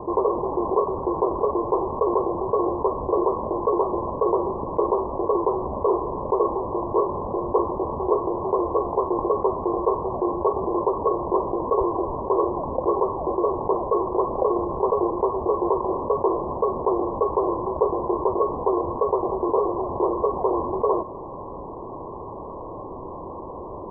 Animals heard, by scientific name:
Boana bischoffi, Boana faber, Boana leptolineata, Sphaenorhynchus surdus